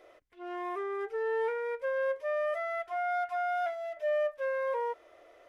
Part of the Good-sounds dataset of monophonic instrumental sounds.
instrument::flute
note::F
good-sounds-id::7253
mode::major
Intentionally played as an example of bad-articulation-staccato